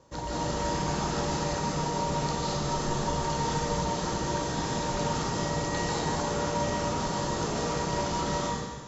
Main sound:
pump